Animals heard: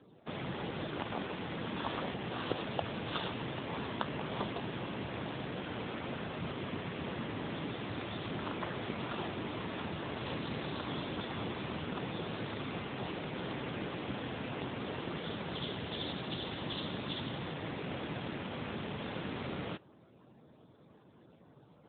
Northern Parula, Ovenbird, Winter Wren